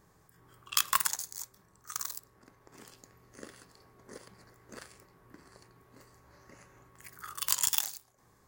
Audio papas
chewing very crispy chips
crunchy, bite, chips, papas, chew